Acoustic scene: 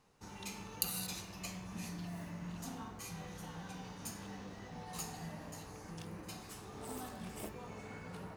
restaurant